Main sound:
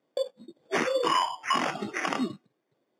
sniff